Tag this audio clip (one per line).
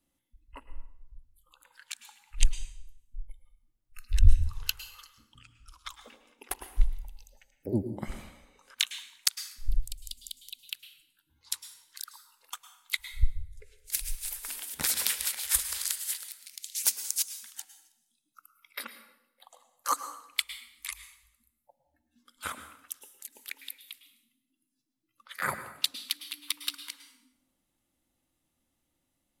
unwrap
wrapper
gum
chew
chewing